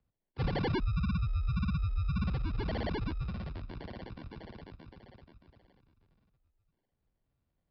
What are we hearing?
made with a wavetable softsynth.